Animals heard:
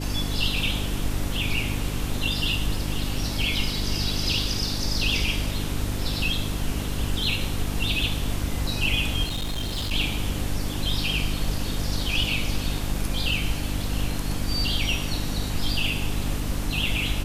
Eastern Wood pewee, Hermit Thrush, Ovenbird, Red-eyed Vireo